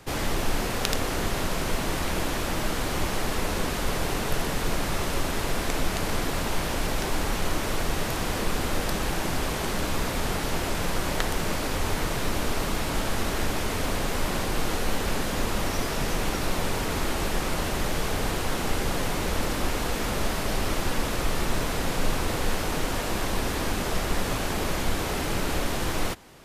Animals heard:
Brown Creeper